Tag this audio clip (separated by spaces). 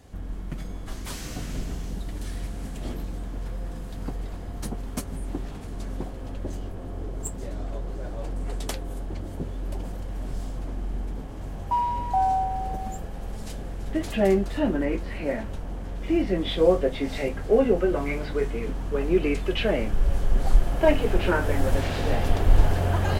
out station train walking